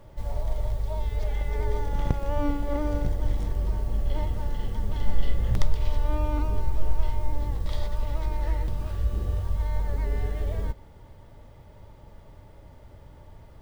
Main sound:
mosquito